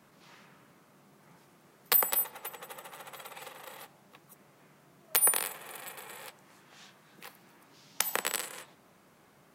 MySounds GWAEtoy CoinRecording
TCR, recording, field